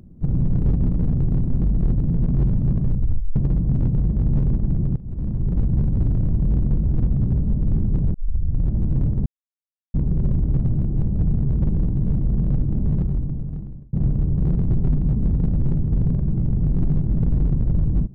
Rocket Thrust effect
Heavy Rumble of a rocket thrust
burn, cinematic, Rocket, space